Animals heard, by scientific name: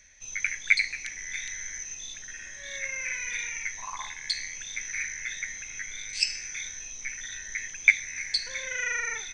Dendropsophus minutus, Dendropsophus nanus, Leptodactylus podicipinus, Phyllomedusa sauvagii, Physalaemus albonotatus, Pithecopus azureus